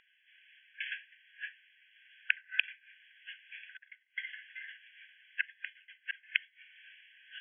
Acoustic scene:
kitchen